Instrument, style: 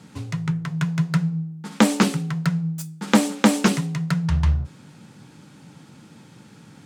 drum kit, neworleans